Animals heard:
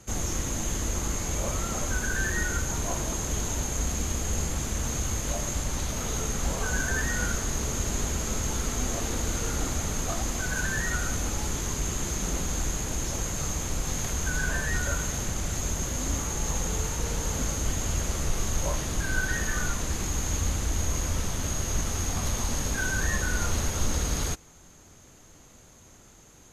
Long-tailed Manakin